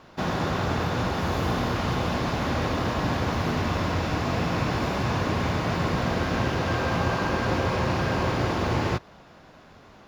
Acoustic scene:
subway station